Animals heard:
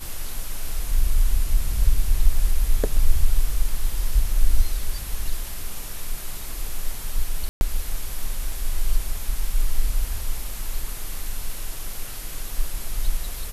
Hawaii Amakihi, Warbling White-eye